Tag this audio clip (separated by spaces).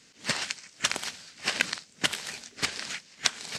floor footsteps ground steps walking walks